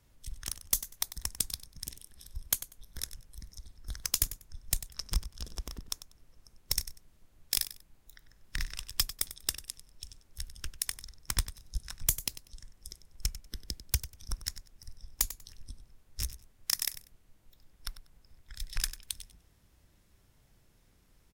Lock 1 - Lock Picking 2
Pad lock being picked